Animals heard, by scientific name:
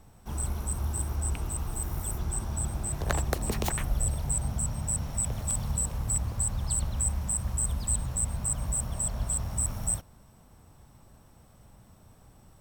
Allonemobius fasciatus